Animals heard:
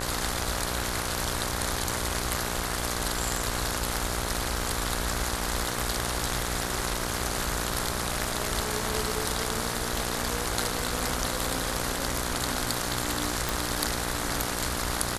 Brown Creeper